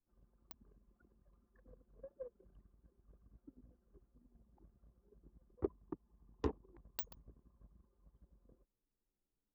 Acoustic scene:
park